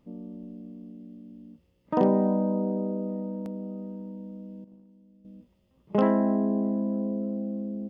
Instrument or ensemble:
electric guitar